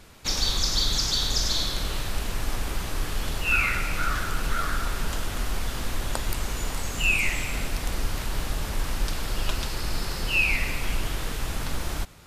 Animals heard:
American Crow, Blackburnian Warbler, Ovenbird, Pine Warbler, Veery